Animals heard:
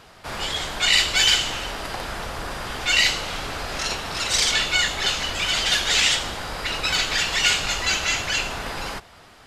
Crimson-fronted Parakeet